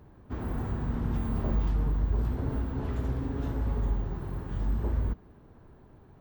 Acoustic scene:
bus